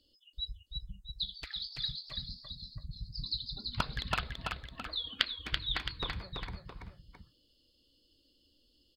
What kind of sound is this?
Parque da Cidade - Pássaro
birds, fiel-recording, ulp-cam